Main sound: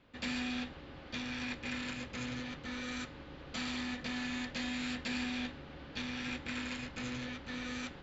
slide rail